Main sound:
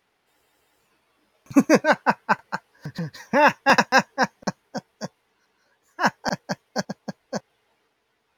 laughter